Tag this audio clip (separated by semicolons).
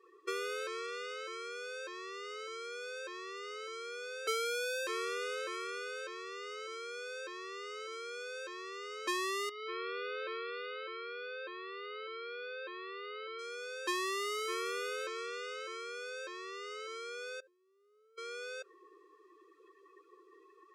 cell; cell-phone; cellphone; mojo; phone; ring; ringtone